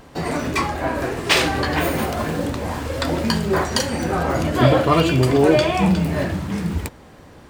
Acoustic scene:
restaurant